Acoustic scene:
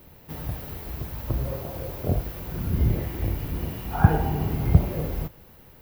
elevator